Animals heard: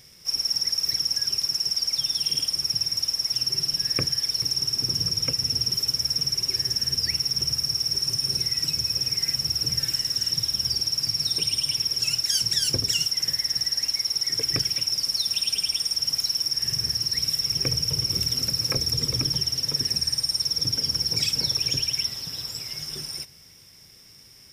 Rattling Cisticola, White-rumped Shrike